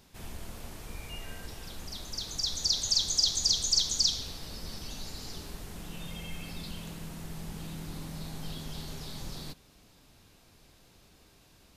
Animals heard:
Chestnut-sided Warbler, Ovenbird, Red-eyed Vireo, Wood Thrush